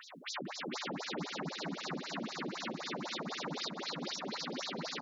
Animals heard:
Fox Sparrow